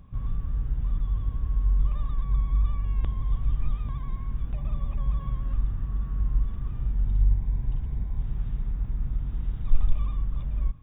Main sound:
mosquito